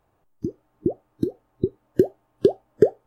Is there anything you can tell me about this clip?
fake droplets
Fake droplet sound made with my mouth.